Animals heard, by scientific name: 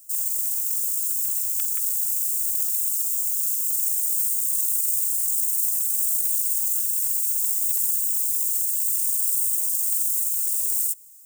Stauroderus scalaris